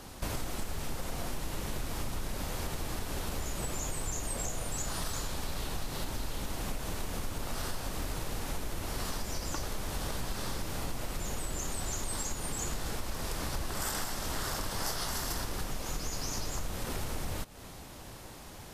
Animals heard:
American Redstart, Blackburnian Warbler